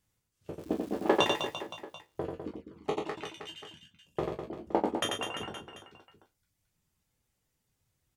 glass bottle rolling on wooden floor
rolling, bottle, glass, floor, wooden